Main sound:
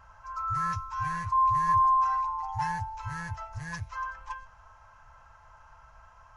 alarm